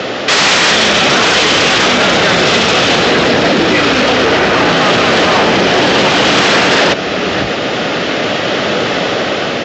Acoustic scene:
residential area